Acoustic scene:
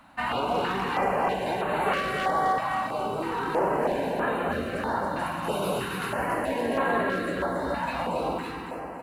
cafe